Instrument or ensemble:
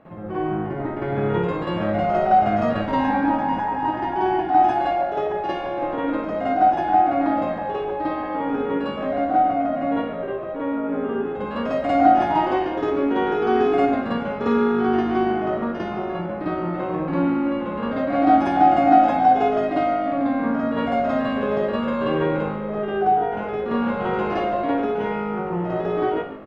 solo piano